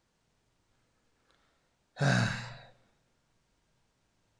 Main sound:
sigh